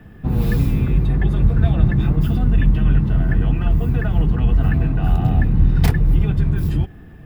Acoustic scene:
car